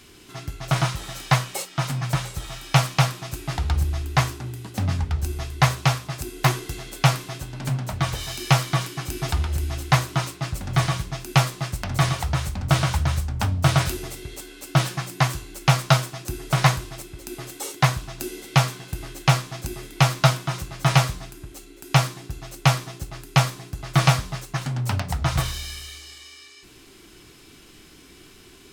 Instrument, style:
drum kit, latin